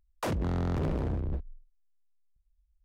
Hardstyke Kick 15
bassdrum, distorted-kick, distrotion, Hardcore, Hardcore-Kick, Hardstyle, Hardstyle-Kick, Kick, layered-kick, Rawstyle, Rawstyle-Kick